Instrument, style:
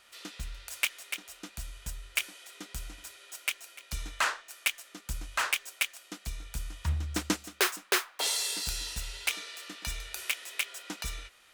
drum kit, latin